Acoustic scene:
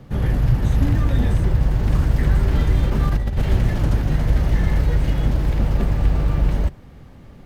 bus